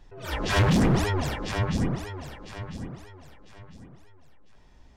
bass fx echo vib phase 2
Ideal for making house music
Created with audacity and a bunch of plugins
fx, house, ping, quality